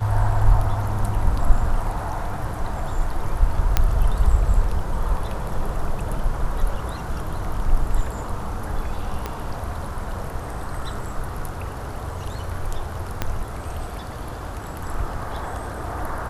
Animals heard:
American Robin, Golden-crowned Kinglet, Red-winged Blackbird, Song Sparrow